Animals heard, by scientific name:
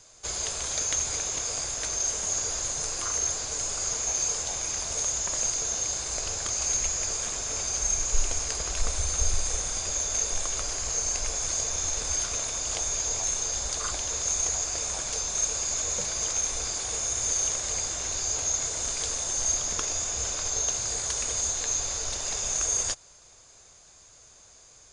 Phyllomedusa distincta